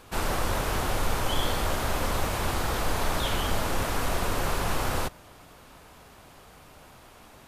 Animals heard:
Blue-headed Vireo